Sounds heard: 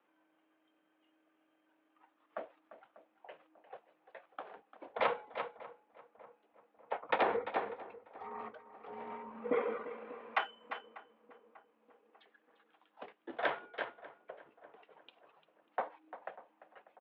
footsteps, microwave